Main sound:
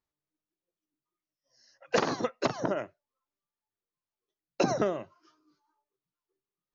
cough